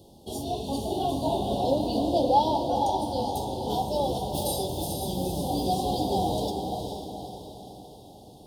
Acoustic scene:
restaurant